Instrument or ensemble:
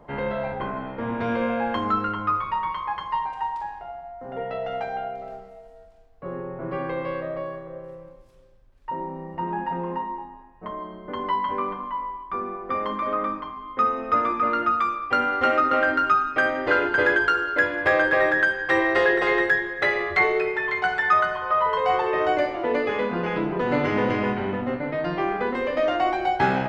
solo piano